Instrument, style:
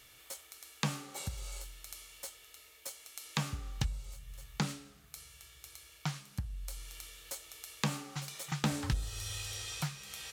drum kit, rock